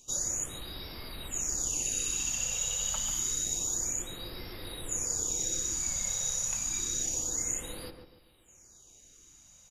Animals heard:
Amazonian Barred-Woodcreeper, Hauxwell's Thrush, Striped Woodcreeper